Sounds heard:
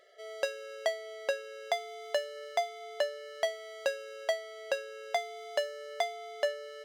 ringtone, telephone, alarm